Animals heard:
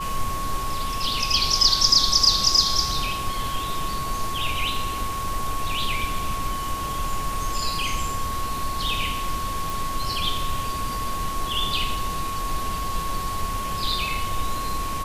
Black-throated Green Warbler, Blackburnian Warbler, Eastern Wood pewee, Ovenbird, Red-eyed Vireo